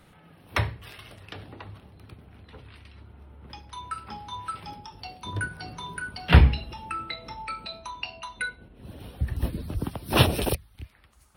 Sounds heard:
phone ringing, wardrobe drawer open close